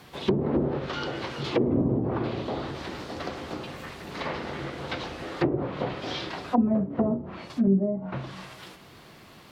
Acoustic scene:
elevator